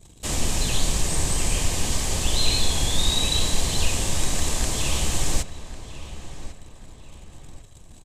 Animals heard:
Black-capped Chickadee, Eastern Wood pewee, Red-eyed Vireo